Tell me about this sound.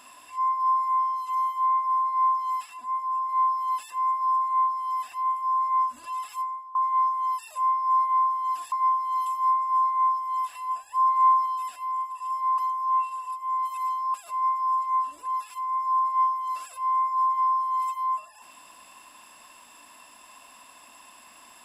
Wine Glass Sustained Hard Note C6
Wine glass, tuned with water, rubbed with pressure in a circular motion to produce sustained distorted tone. Recorded with Olympus LS-10 (no zoom) in a small reverberating bathroom, edited in Audacity to make a seamless loop. The whole pack intended to be used as a virtual instrument.
Note C6 (Root note C5, 440Hz).
clean, drone, glass, hard, instrument, loop, melodic, noisy, note, pressed, pressure, sustained, texture, tone, tuned, water, wine-glass